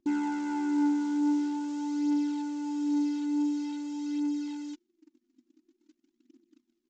Dist Chr Dmj 2strs 12th up
Fretted 12th fret on the D (4th) string and the 11th fret on the G (3rd) string. Up strum.
distorted-guitar, lead-guitar, distortion, chords, guitar-chords, distorted, lead, guitar